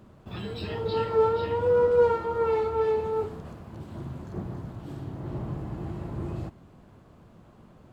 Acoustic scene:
bus